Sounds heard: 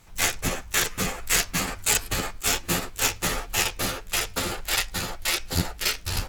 scissors, domestic sounds and home sounds